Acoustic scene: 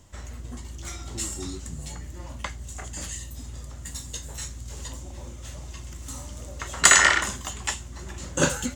restaurant